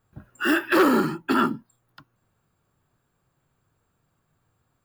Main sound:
throat clearing